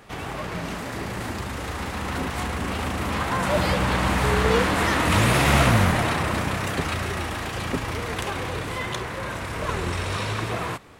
A car drives past on a Paris street.